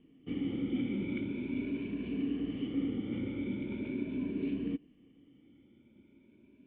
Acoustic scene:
cafe